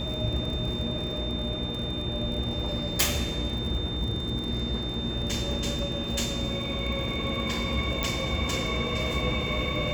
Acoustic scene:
subway station